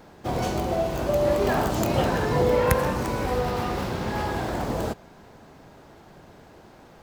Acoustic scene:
restaurant